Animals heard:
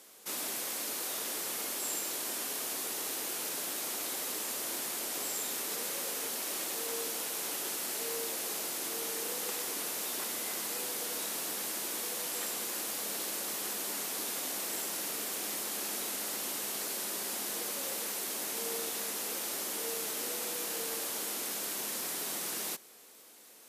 Brown Creeper